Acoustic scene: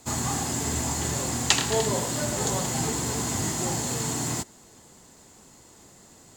cafe